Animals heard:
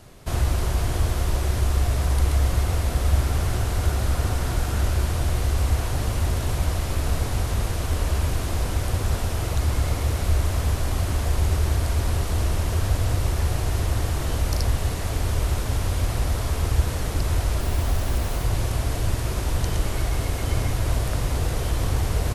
White-breasted Nuthatch